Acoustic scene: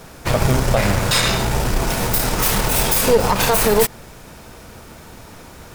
restaurant